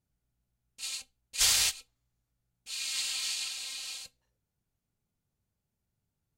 steam pipe 1
i needed some steam pipe sounds could not find them so I made them up. h4n
air, fx, steam